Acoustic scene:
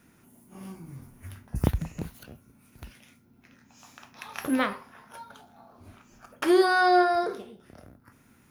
restroom